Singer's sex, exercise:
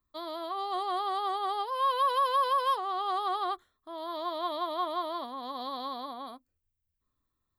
female, arpeggios